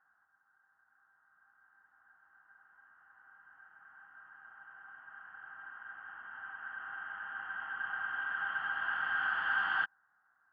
Reverse scream
Sound of a woman screaming, processed with reverb.
reverse, woman, reverb, scream, LCS-13